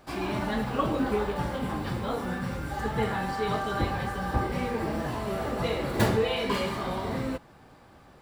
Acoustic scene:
cafe